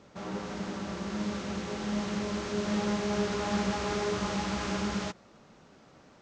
Future Garage Ambient Textures 07
Future Garage (Ambient Textures)Opening/Ending
ambient, cinematic, dark, ending, future, garage, opening, textures